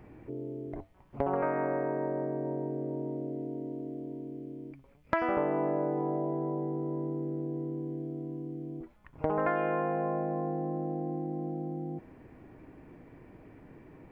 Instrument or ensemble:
electric guitar